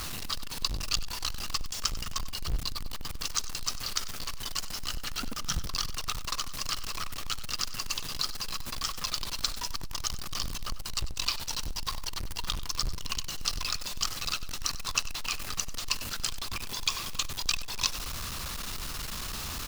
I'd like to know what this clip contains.
Nutshake DRY
This is me shaking 5 hazelnuts in my hands. Sounds a bit like dice. There is a processed version of this raw recording as well.
hand, nut, percussion, hazelnut, dry, hands, dice, nuts, shake